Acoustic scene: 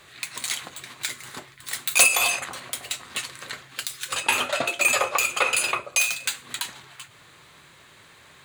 kitchen